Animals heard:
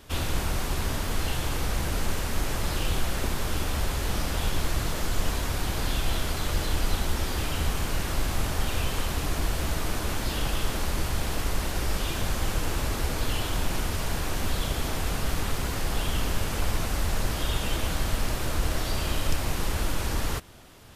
Ovenbird, Red-eyed Vireo